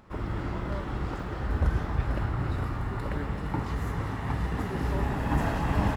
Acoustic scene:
residential area